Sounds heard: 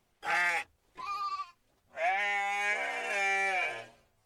livestock and farm animals and working animals, animal